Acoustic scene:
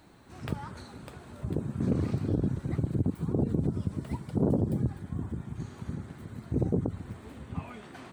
park